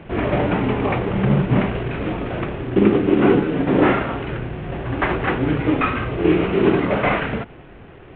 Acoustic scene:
restaurant